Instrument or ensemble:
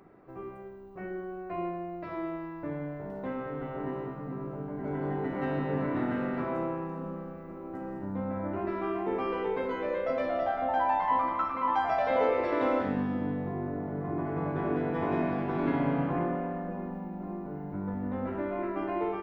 solo piano